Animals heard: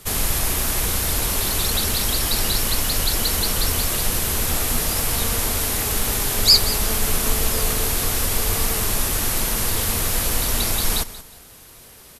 Hawaii Amakihi